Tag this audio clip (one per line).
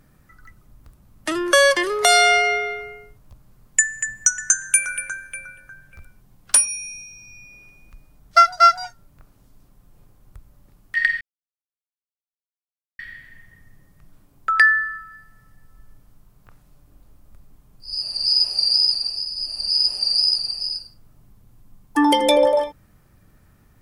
ringtone
sms
mobile
cell-phone
alert
message
phone
cell
ring-tone
cellphone
text